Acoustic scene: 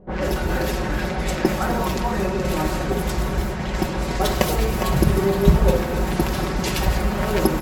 subway station